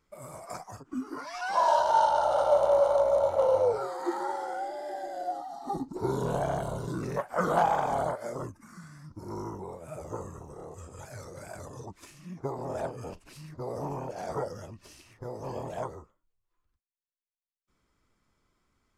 Zombie Monster growl and scream
Zombie sounds with some pitch filters and dehumanisation effects
agony, anger, angry, growl, horror, mad, monster, rage, roar, torment, voice, yell